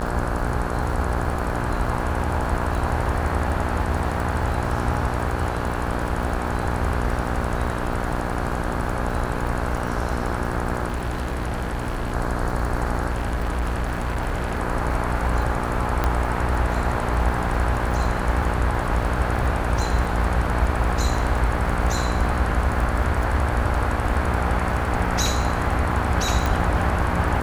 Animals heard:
American Robin